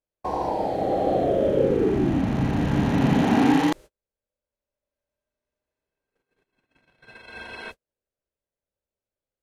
03 barreau bunker space echo reverse
strange sound design. Second step of processing of the bunker bar sample in Ableton. reversed the previous sample and maybe (but I don't think so) added some effects.